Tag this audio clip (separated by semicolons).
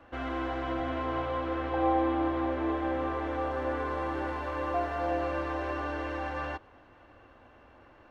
ambient; downtempo; instrumental; relax; space